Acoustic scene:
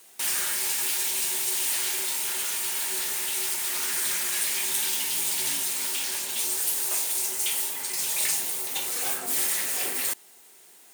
restroom